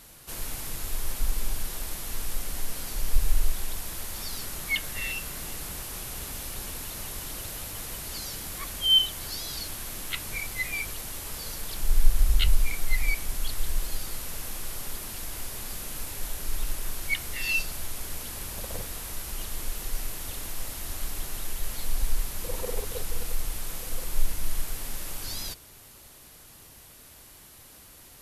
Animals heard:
Apapane, Hawaii Amakihi